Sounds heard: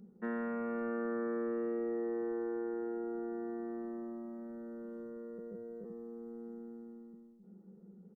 piano, keyboard (musical), musical instrument, music